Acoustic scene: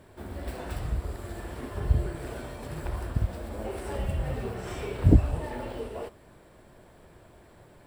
crowded indoor